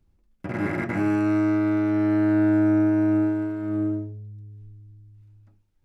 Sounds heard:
bowed string instrument, musical instrument, music